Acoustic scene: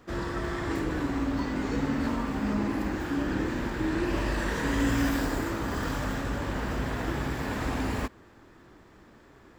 street